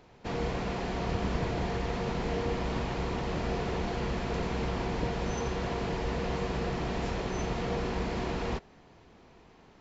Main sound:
fan